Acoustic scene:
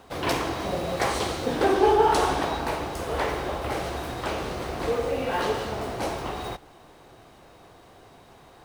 subway station